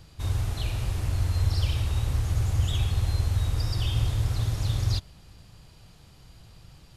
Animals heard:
Black-capped Chickadee, Ovenbird, Red-eyed Vireo